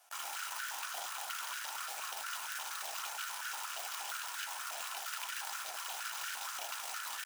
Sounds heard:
sink (filling or washing), domestic sounds and home sounds